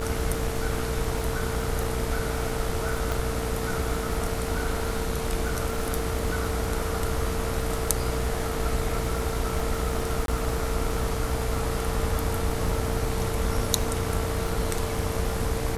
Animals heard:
American Crow, Canada Goose